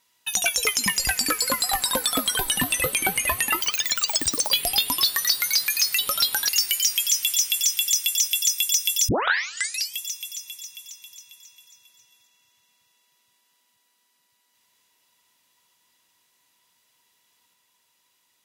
Synth bells bent with delay.
bells, liquid, metallic, synth